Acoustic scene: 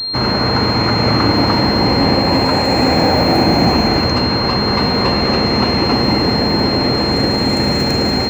street